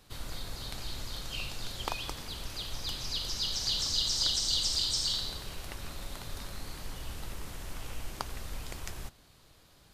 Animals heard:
Black-throated Blue Warbler, Ovenbird, Scarlet Tanager